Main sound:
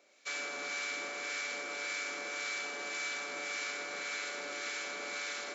pump